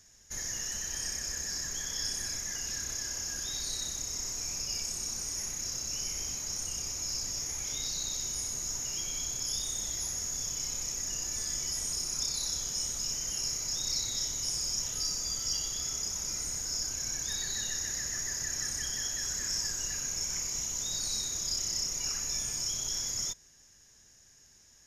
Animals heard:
Buff-throated Woodcreeper, Cinereous Tinamou, Hauxwell's Thrush, Long-winged Antwren, Piratic Flycatcher, Undulated Tinamou, unidentified bird